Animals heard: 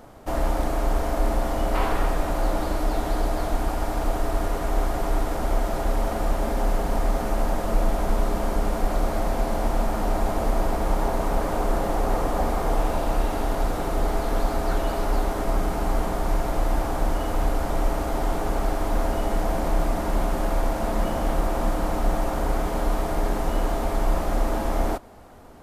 Common Yellowthroat